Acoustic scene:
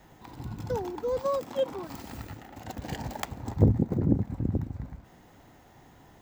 park